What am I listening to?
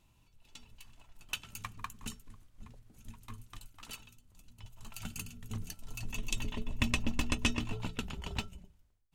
Rattling some metallic objects in a small room. Recorded in stereo with Zoom H4 and Rode NT4.